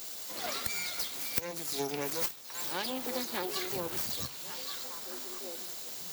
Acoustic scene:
residential area